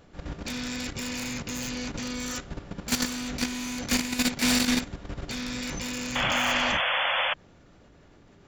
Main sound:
slide rail